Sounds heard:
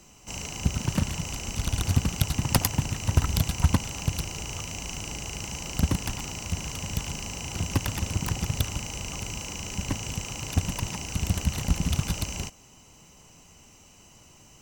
typing, domestic sounds and home sounds